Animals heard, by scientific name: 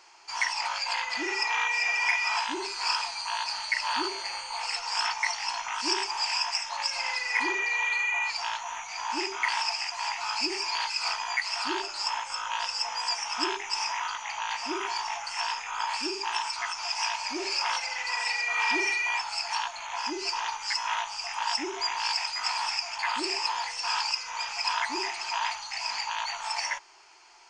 Dendropsophus minutus, Dendropsophus nanus, Elachistocleis matogrosso, Leptodactylus labyrinthicus, Physalaemus albonotatus, Pithecopus azureus, Scinax fuscovarius